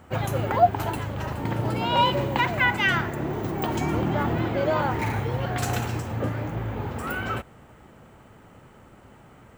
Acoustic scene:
residential area